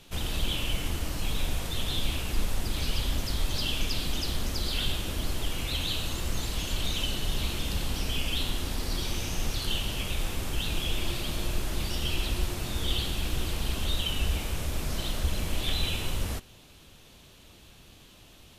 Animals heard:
Black-and-white Warbler, Black-throated Blue Warbler, Ovenbird, Red-eyed Vireo